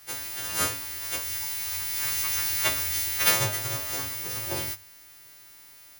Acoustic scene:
kitchen